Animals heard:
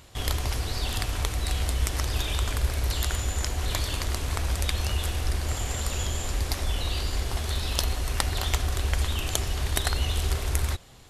Black-capped Chickadee, Eastern Wood-Pewee, Red-eyed Vireo